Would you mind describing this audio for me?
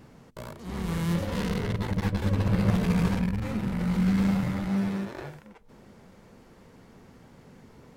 je rubberman
Sound of rubber stretching, created from multi-tracked balloons being rubbed
balloon, stretch